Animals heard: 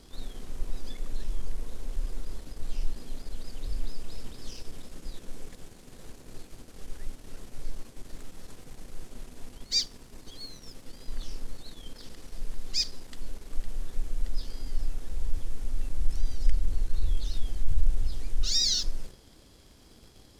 Hawaii Amakihi